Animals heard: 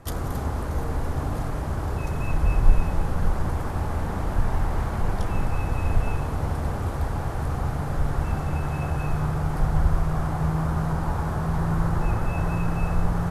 Tufted Titmouse